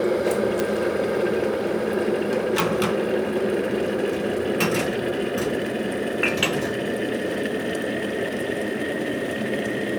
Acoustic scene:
kitchen